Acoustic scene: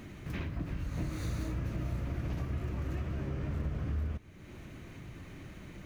bus